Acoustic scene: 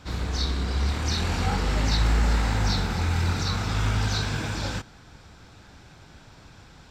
residential area